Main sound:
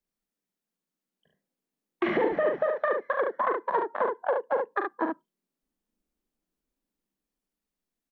laughter